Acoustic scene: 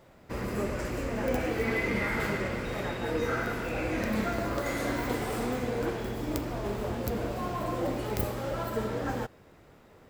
subway station